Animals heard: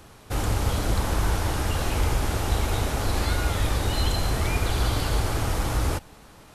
Eastern Towhee